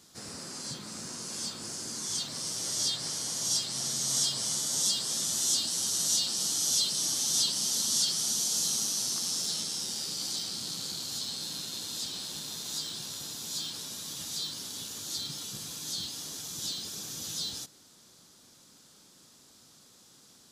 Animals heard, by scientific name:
Neotibicen winnemanna